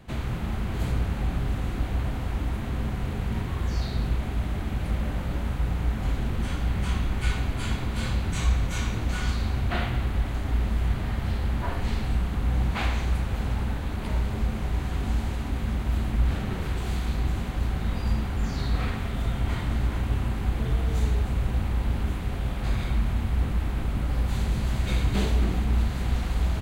00-barcelona-outside-bedroom-window
Recorded inside, standing at my bedroom window. You can hear people prepairing and eating food above. Some bird calls. Some shouting. Some hum from a ventilator.
barcelona, inner-patio, field-recording, preparing-food